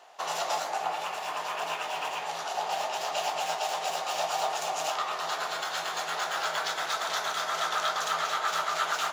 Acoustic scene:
restroom